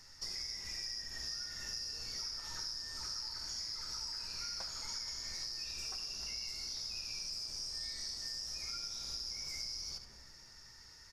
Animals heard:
Amazonian Motmot, Black-faced Antthrush, Collared Trogon, Gray Antbird, Hauxwell's Thrush, Little Tinamou, Thrush-like Wren, White-throated Toucan